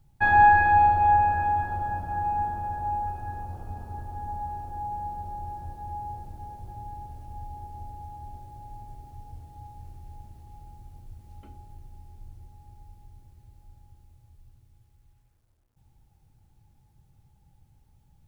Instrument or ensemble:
grand piano